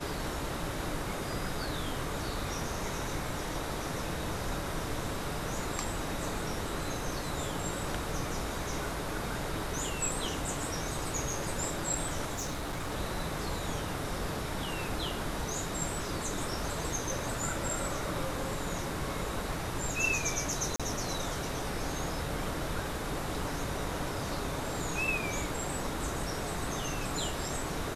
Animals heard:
Golden-faced Tyrannulet, Rufous-collared Sparrow, Steely-vented Hummingbird